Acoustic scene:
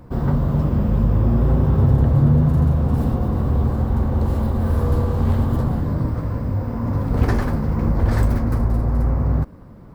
bus